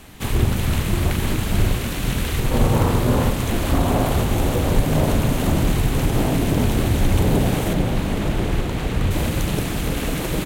Ambeo binaural, Summer rains and thunderstorm
Summer rains and thunderstorm recorded on an iPhone SE with the Sennehiser Ambeo in-ear binaural microphones. Levels normalized to 0dB.
Ambeo, field-recording, rain, Sennheiser, summer, thunder